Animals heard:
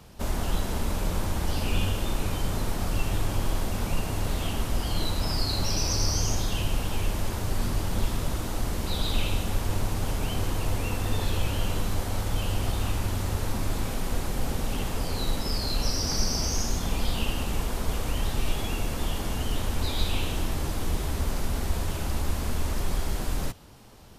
Black-throated Blue Warbler, Blue-headed Vireo, Red-eyed Vireo, Rose-breasted Grosbeak, Scarlet Tanager